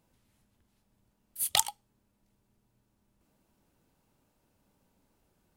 Beer Bottle Opening
Bottle of beer being opened with a bottle cap opener.